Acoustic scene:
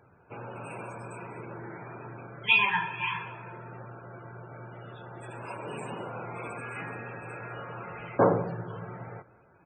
elevator